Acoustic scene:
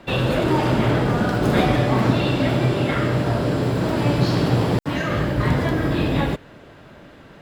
subway station